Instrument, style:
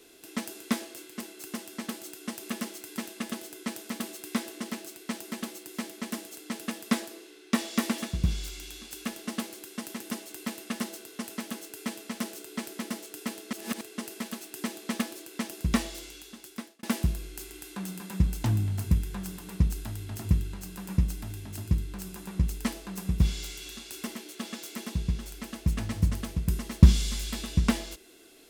drum kit, jazz